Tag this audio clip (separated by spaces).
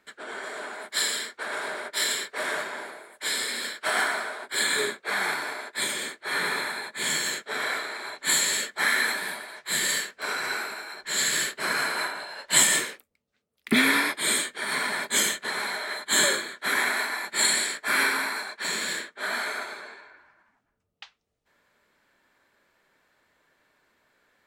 Breath Breathing Female